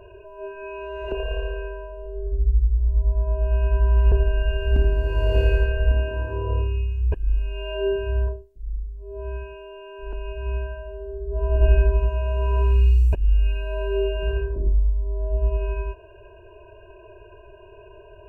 Stereo Pad
Using 4ms SMR.